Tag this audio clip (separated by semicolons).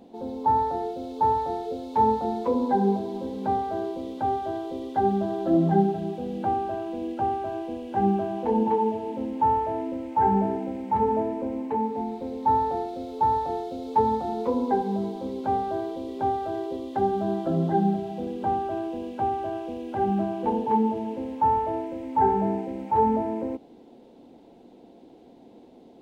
atmospheric; calm; inspirational; joy; loop; melodic; piano; soft; warm